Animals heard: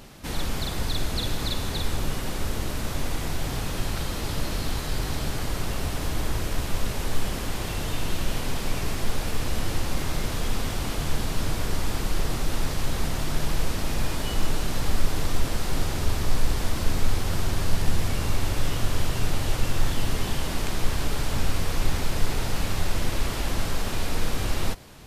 Hermit Thrush, Ovenbird